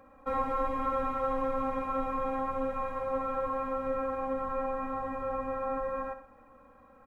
ambience 02 darkgrey
Sound 2/4, the second lowest note - thus dark grey, of my epic ambience pack.
Created in Audacity by recording 4 strings of a violine, slowing down tempo, boosting bass frequencies with an equalizer and finally paulstretch. Silence has been truncated and endings are faded.
ambient, soundscape, space, atmos, drone, deaf, ambiance, tension, thrill, dramatic, atmosphere, numb, ambience, suspense